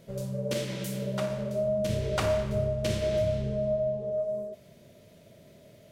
As an internship at the Utrecht School of the Arts,
Adaptive Sound and Music for Games was investigated. For the use of
adaptable non-linear music for games a toolkit was developed to
administrate metadata of audio-fragments. In this metadata information
was stored regarding some states (for example 'suspense', or 'relaxed'
etc.) and possible successors. This specific cell can be succeeded by
ambience, chill, dark, drone, drones, fragment, game, game-music, music, non-linear, non-linear-music, static, suspense, synthesized, synthesizer, underwater, water